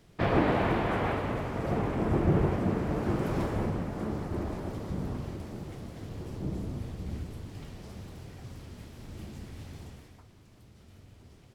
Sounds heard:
thunder, thunderstorm